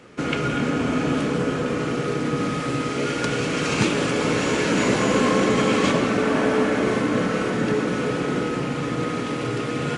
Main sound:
car